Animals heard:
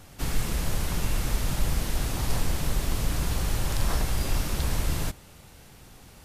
Black-throated Green Warbler, Red-breasted Nuthatch